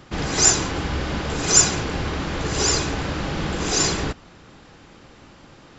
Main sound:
slide rail